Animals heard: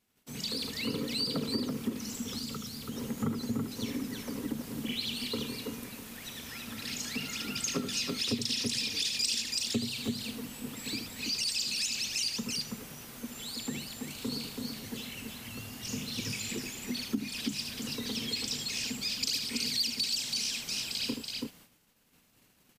Superb Starling, White-browed Sparrow-Weaver